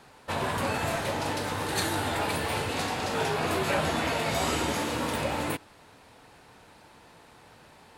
Casino Ambiance
A short little bit of ambiance I recorded with my Tascam DR-40 while on a cruise ship. Enjoy:)